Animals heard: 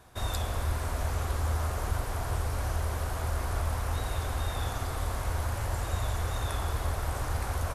Blue Jay